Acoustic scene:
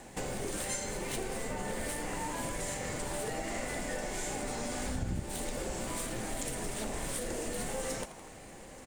crowded indoor